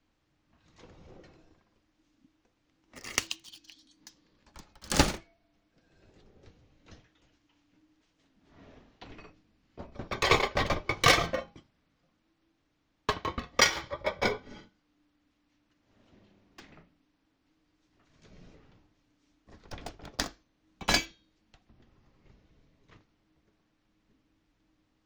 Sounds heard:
cutlery dishes, wardrobe drawer open close